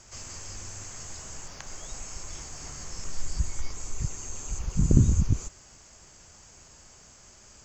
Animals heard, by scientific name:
Cicadatra atra